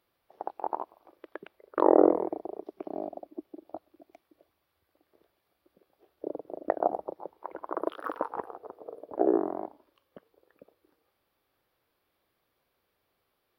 Stomach noises 1
Phone recorded stomach noises, cleaned up using audacity. Loopable & has silence between noises, so it should be pretty easy to cut.
body, vore, guts, stomach, digestion, human